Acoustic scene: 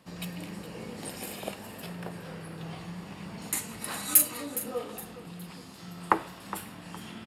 restaurant